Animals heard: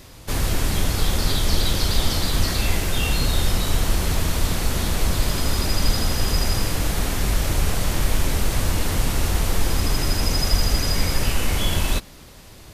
Dark-eyed Junco, Ovenbird, Swainson's Thrush